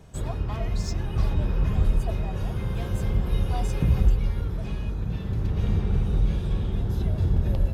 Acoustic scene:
car